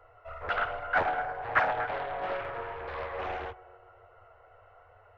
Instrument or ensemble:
solo piano